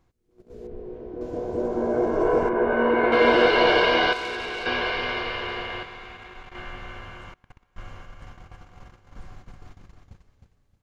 Suspended Cymbal Roll